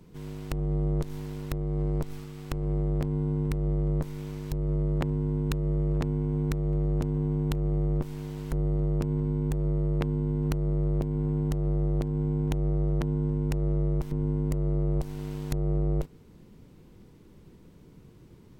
EM magnetic valve04
electromagnetic scan of a magnetic valve opening and closing in a 4 step pattern with interruptions through noise. sounds a lot like synthesized sound.